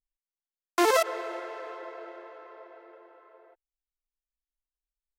A success sound made by FLStudio with a little reverb. Can be used for a computer sound when you do something right or ortherstuff like that.
computer, digital, future, machine, sfx, sounddesign, Success